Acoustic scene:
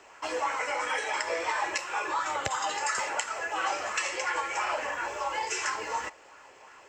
restaurant